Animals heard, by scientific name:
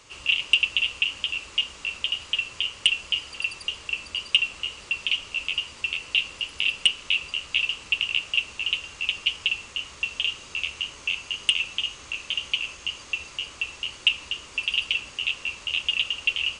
Sphaenorhynchus surdus